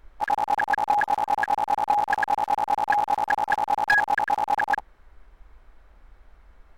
This sound is the result of overlaying a lot of fast click-tracks, in order to create a "wall of sound". I wanted it to sound like an old-timey science-fiction background, in which you'd hear computers churning out random things, made to sound and look as cold as possible.
12 very fast click-tracks (300bpm, 20 beats per mesure, each click is 10 milliseconds, and the sound used is a "ping") + 1 slow click-track (60bpm so 1 beat per second, 4 beats per mesure to give it a musical undertone, each click is 100 milliseconds and the sound is still a "ping") were overlayed with random delays: you can identify the pattern, but it doesn't sound regular.
Made using only Audacity.